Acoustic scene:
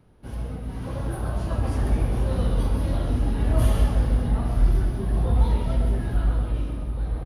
cafe